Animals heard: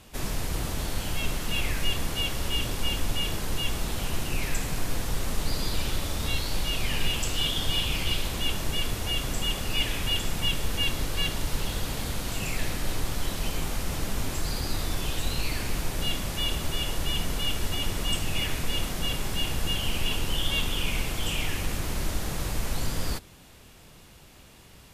Eastern Wood pewee, Red-breasted Nuthatch, Scarlet Tanager, Veery